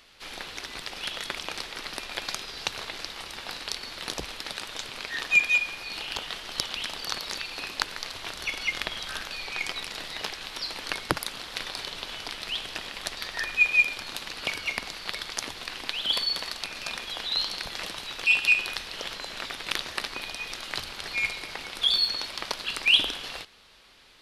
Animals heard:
Iiwi